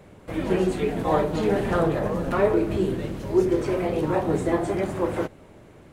Walking Through Salt Lake City Airport
This was recorded on July 23rd, 2016 while walking through Terminal B of the Salt Lake City, UT. airport. The segment includes the sounds of children passing by and talking, pilots and flight attendant conversation, sounds of going down a short escalator with a suitcase running along the bottom metal plate and make a sort of rubbing sound with the wheels. There is also a fair amount of the computerized voice talking overhead announcing flight and passenger information.
people-talking, atmosphere, people, background, field-recording, ambiance, travel, airport, walking